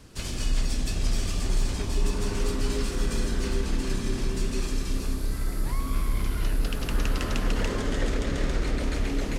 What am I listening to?
Roller Coaster Creepy Horror
various ghostly sounds for a creepy roller coaster ride
haunted, horror, nightmare, scary